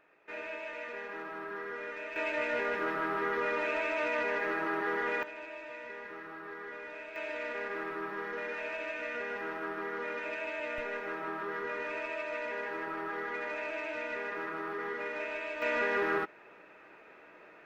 1 of 5 hypnotic drones. About 1 minute long each,quite loopable drones / riffs for all discerning dream sequences, acid trips and nuclear aftermaths.
instrumental, universe, electronic, loops, life, everything, downtempo, ambient, chill, drugs, acid, drone, nothing, synth, experimental